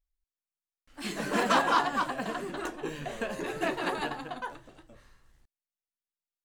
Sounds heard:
laughter, human voice